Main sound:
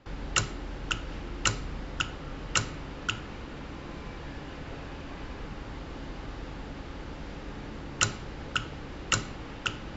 valve